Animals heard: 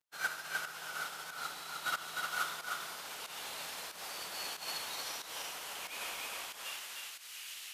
American Crow, American Robin, Black-throated Green Warbler, Red-eyed Vireo, Winter Wren